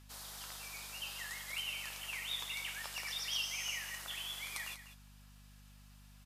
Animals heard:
Black-throated Blue Warbler, Rose-breasted Grosbeak